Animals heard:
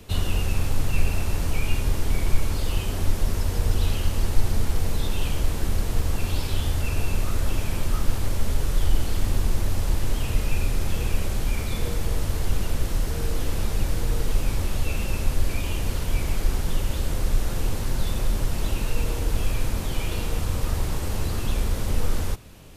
American Crow, American Robin, Nashville Warbler, Red-eyed Vireo